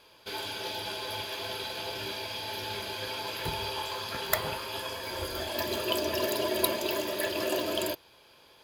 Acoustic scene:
restroom